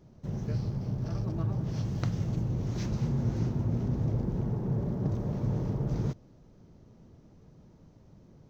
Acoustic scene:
car